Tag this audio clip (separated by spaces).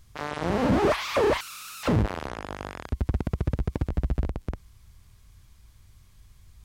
noise lofi atari